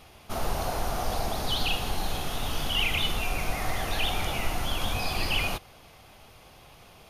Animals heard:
Chestnut-sided Warbler, Red-eyed Vireo, Rose-breasted Grosbeak, Scarlet Tanager, Veery